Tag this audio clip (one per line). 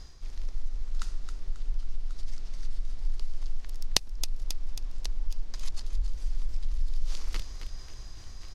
ambience
branch
crack
crackle
crunch
field-recording
Nature
snap
snapping
tree
trees
twig
twigs